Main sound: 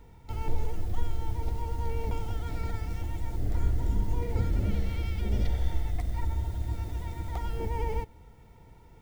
mosquito